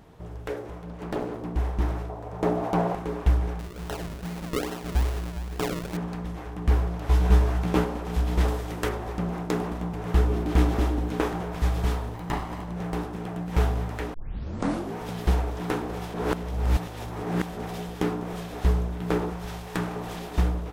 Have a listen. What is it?
impro binaire 140
4/4 daf impro with rode NT4 mic, presonus preamp